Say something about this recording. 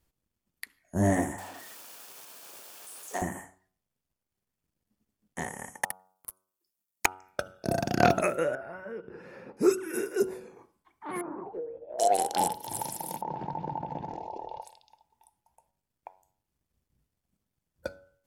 Just messing around & did some recordings in this empty room . Could use a lot of this stuff for game characters .